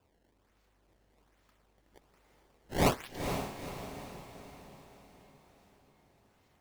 Opening a soda bottle.